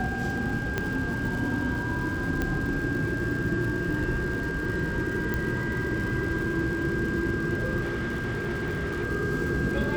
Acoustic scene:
subway